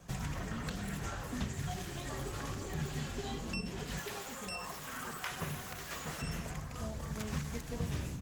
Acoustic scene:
crowded indoor